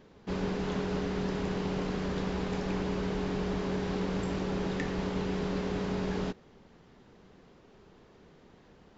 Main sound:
pump